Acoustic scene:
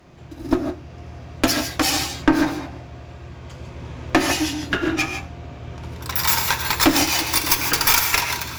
kitchen